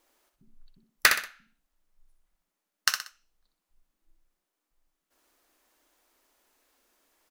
A simple light switch being turned on and off.